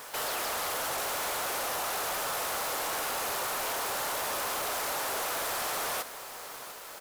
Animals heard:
White-crowned Sparrow